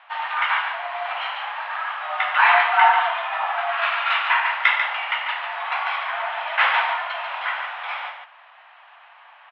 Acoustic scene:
restaurant